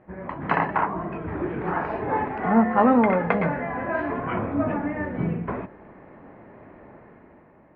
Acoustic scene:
crowded indoor